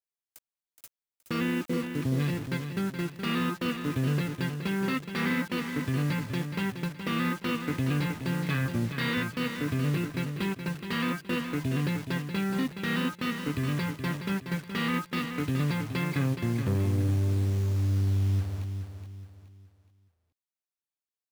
Funky Tele G@125 bpm
The track contains 2 "movement" parts played around G (G7) chord, 125 bpm, neck and bridge pickup respectively. After there are 4 elements that may be used as a "spice" or for modification of the "movement"